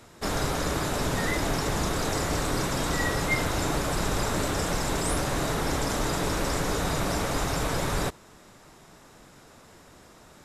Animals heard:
Black-capped Tanager, Yellow-backed Oriole